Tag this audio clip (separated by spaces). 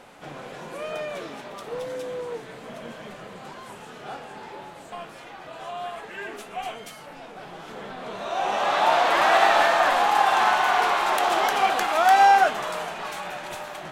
boo cheer Crowd football rugby Sports